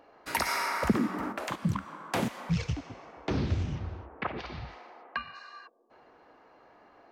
glicz 0002 1-Audio-Bunt 2
breakcore, bunt, digital, drill, electronic, glitch, harsh, lesson, lo-fi, noise, NoizDumpster, rekombinacje, square-wave, synthesized, synth-percussion, tracker